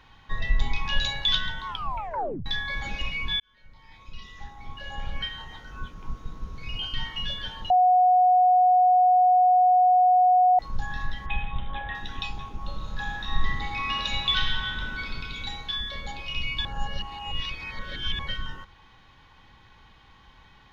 field recording from automaton theater, dolly playing